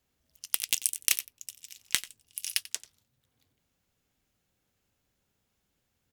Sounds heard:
crackle, crushing